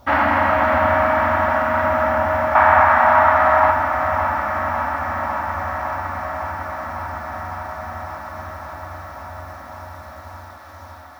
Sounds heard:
gong, percussion, musical instrument, music